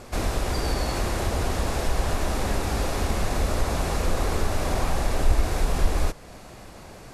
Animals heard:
Red-winged Blackbird